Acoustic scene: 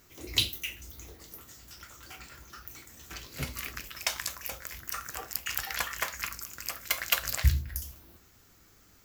restroom